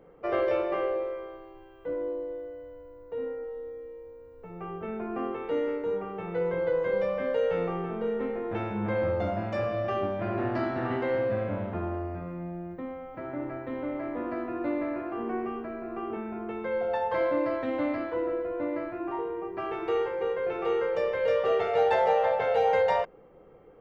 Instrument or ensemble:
solo piano